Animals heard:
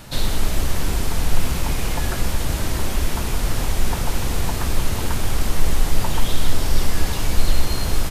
Black-throated Green Warbler, Red-eyed Vireo